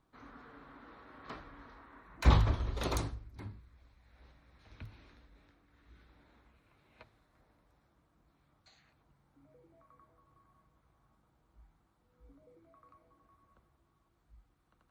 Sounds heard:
phone ringing, window open close